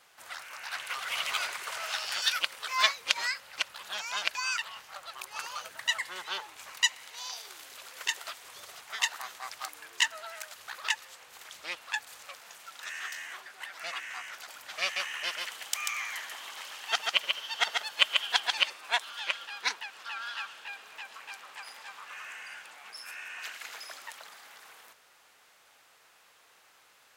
Birds in park
Birds in a park in Westminster recorded on Zoom H4
Urban, Ambiance, Passing, Environment, outside, Field-Recording, Countryside, Birds, Ducks, City, Park, Public, People, Movie